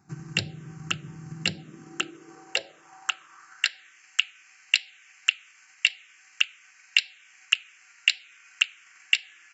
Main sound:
valve